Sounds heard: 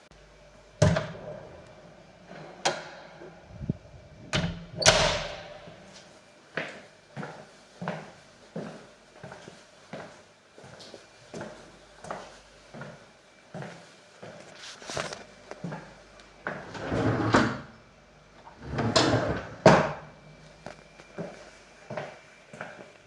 door open close, footsteps, wardrobe drawer open close